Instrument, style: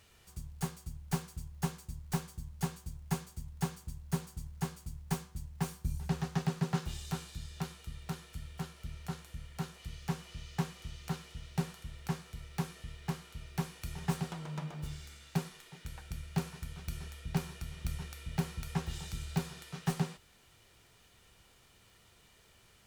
drum kit, rock